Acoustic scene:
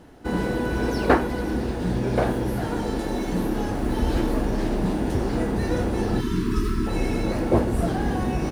cafe